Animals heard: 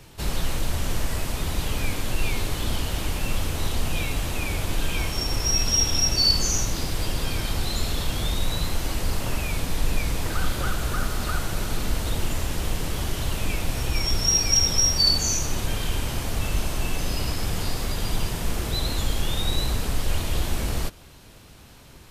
American Crow, Black-throated Green Warbler, Dark-eyed Junco, Eastern Wood pewee, Tufted Titmouse